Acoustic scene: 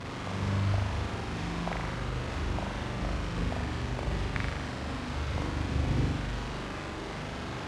street